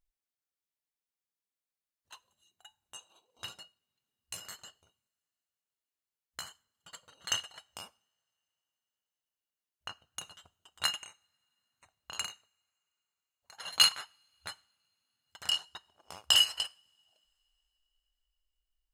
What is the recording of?
Glass Bottles 02
Small pile of glass bottles clinked together.
CAD E100S > Marantz PMD661
clink, glass-bottle, glass-bottles